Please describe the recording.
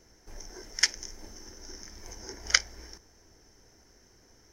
The cracking of a vinyl.
Recorded with an Alctron T 51 ST.
{"fr":"Grésillements vinyle 1","desc":"Les grésillements d'un vinyle.","tags":"musique vinyle gresillement retro"}